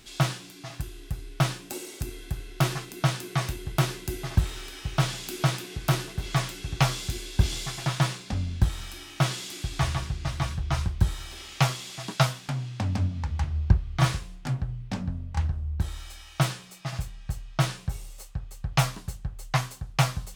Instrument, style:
drum kit, rock